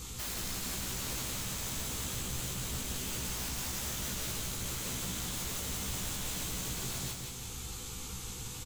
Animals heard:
Northern Parula, Pine Warbler